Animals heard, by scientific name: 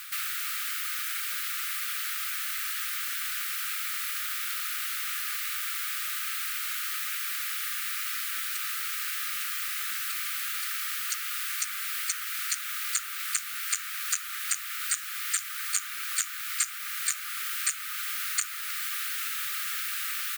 Eupholidoptera smyrnensis